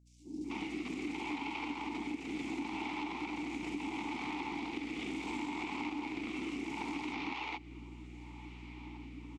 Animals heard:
Red-eyed Vireo